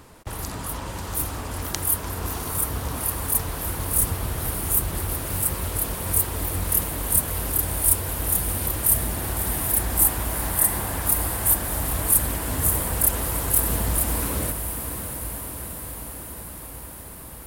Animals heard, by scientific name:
Pholidoptera griseoaptera